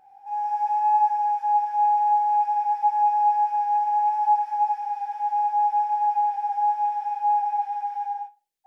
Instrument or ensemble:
ocarina